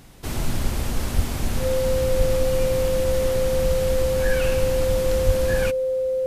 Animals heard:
Blue Jay